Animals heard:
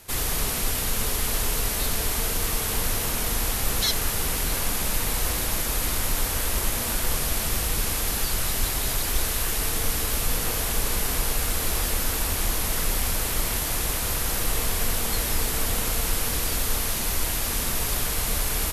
Hawaii Amakihi